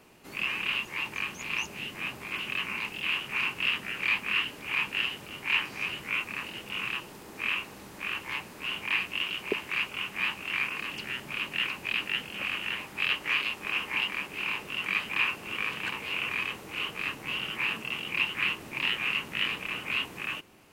marsh frogs calling near Centro de Visitantes Jose Antonio Valverde (Donana National Park, S Spain)
ambiance, autumn, birds, donana, field-recording, frogs, marshes, nature, pond